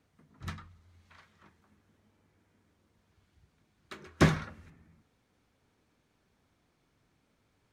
Sonido de una puerta al abrirse y cerrarse es una puerta de madera con un lijero blindaje.El entorno era un pasillo pequeño.Grabado con el movil .